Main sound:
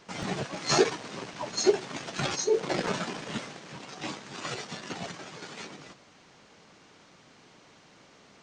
sniff